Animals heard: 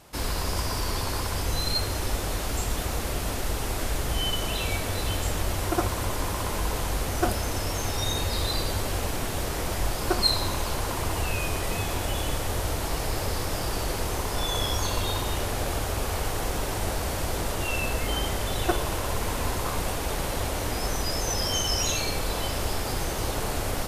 Hermit Thrush, Hermit Warbler, Orange-crowned Warbler